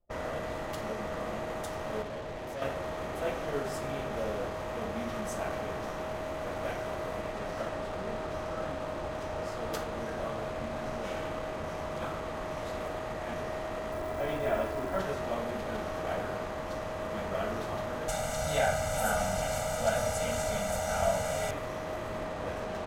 General Fusion industrial workshop office ambience1 computer room with conversation and heavy workshop bg